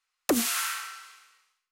Xtrullor Snare 07
A free snare I made for free use. Have fun!